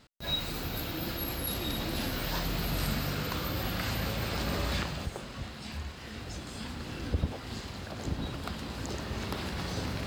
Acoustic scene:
street